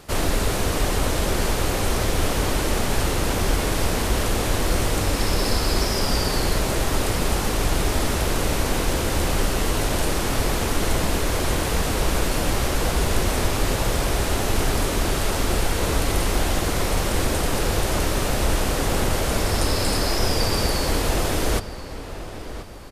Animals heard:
Orange-crowned Warbler